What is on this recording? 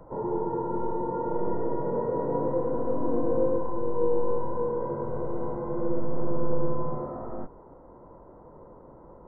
snare ambient sound effect
effect, ambient, snare, sound